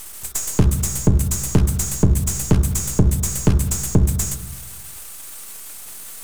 Simple House Drum Loop (125 BPM)
drums, house